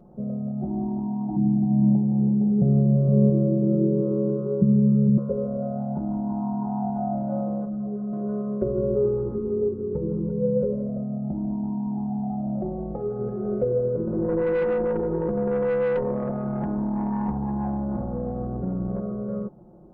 Piano Ambiance 9 - [90bpm - Loopable]
Ambiance, Drums, Sound-Design